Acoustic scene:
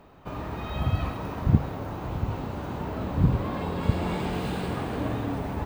residential area